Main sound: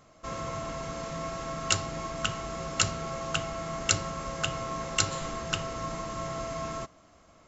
valve